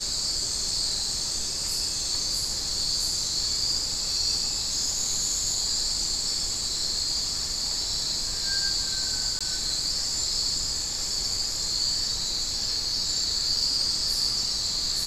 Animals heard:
Amazonian Pygmy-Owl, Little Tinamou